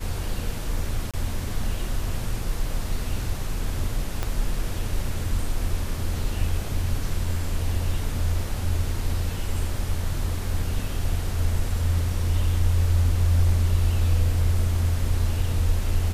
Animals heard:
Red-eyed Vireo